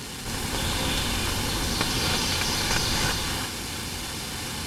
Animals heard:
Ovenbird, Red-eyed Vireo